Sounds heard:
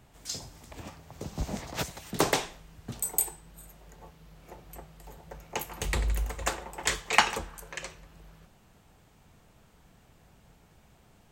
door open close, footsteps, keychain